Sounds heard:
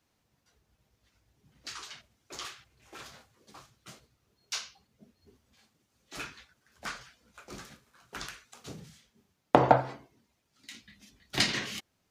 cutlery dishes, footsteps, light switch